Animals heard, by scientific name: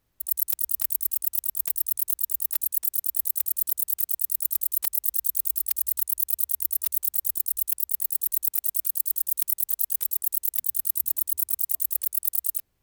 Decticus verrucivorus